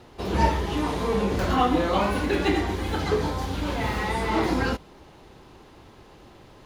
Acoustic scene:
cafe